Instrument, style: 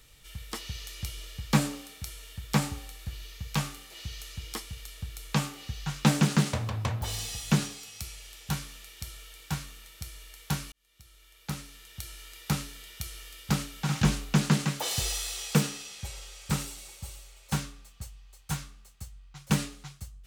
drum kit, rock